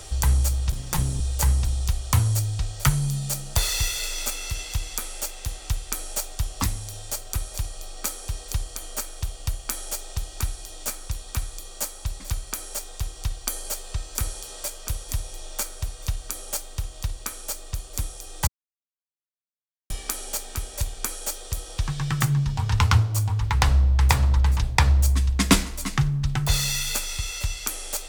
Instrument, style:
drum kit, latin